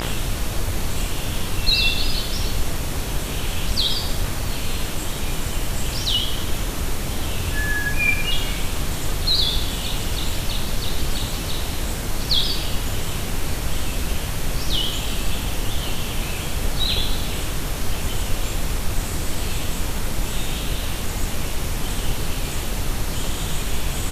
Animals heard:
Blue-headed Vireo, Hermit Thrush, Ovenbird, Red-eyed Vireo, Scarlet Tanager